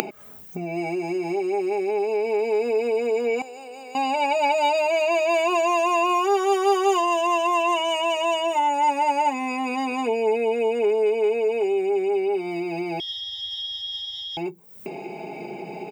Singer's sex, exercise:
male, scales